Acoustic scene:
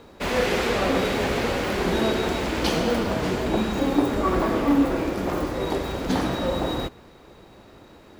subway station